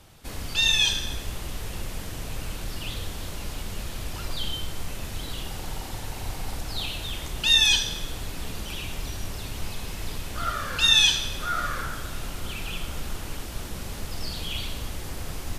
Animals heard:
American Crow, Blue Jay, Blue-headed Vireo, Northern Flicker, Ovenbird, Red-eyed Vireo